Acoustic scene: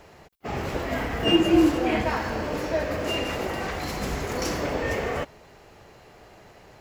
subway station